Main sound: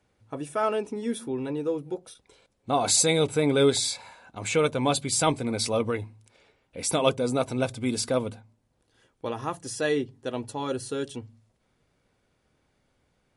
speech